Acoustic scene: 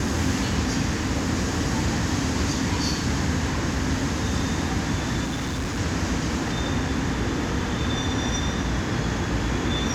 subway station